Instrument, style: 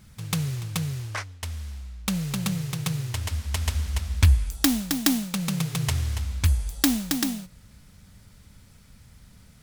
drum kit, rock